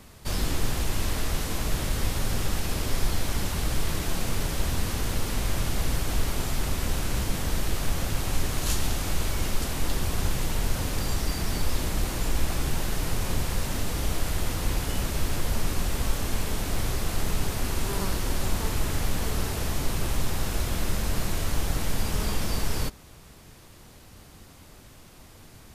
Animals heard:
Yellow-rumped Warbler